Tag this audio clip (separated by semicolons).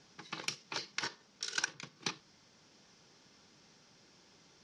close-lid; lid; open-lid; radio; stereo